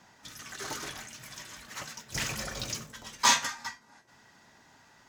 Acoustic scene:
kitchen